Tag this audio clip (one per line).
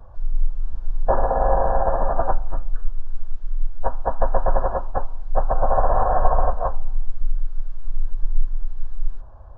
Creaking
destructive
editing
high
pressure
Sinking
sound
Submarine
underwater